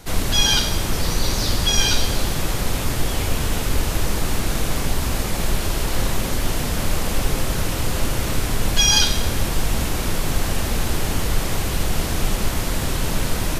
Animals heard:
Blue Jay, Chestnut-sided Warbler